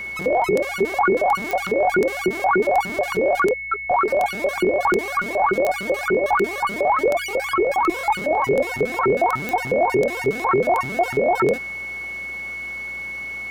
The Pacman Variations
Playing around with the Dave Smith Prophet '08 analog synth, Michael Vultoo and I ran into the Pacman arp, and we decided to make some variations on it.
sfx, prophet08, vgm, pacman, pac, retro, analogue, computer, gaming, 8-bit, vintage, analog, synthesizer, arp, blip, bleep, arcade, game, dave-smith-instruments